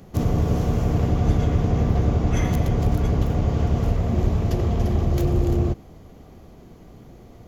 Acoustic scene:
car